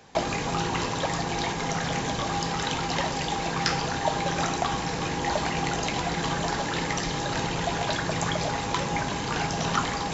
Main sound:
pump